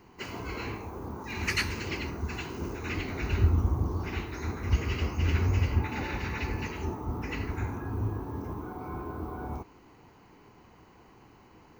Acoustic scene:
park